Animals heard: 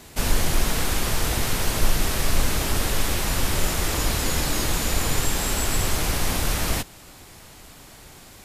Golden-crowned Kinglet, Yellow-rumped Warbler